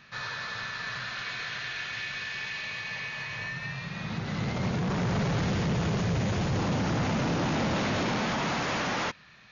Afterburner sound
This is a USAF F-4 Phantom fighter from taxi, to engine run-up and then full afterburner takeoff.
afterburner, aircraft, engine, f-4, f4, fighter, jet, phantom, takeoff